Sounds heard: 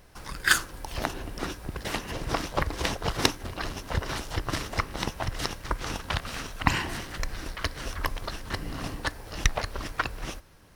chewing and mastication